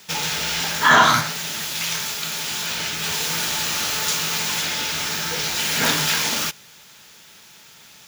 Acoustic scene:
restroom